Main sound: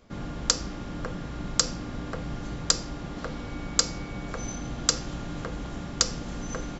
valve